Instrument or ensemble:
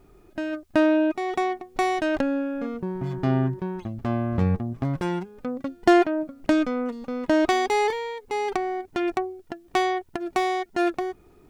acoustic guitar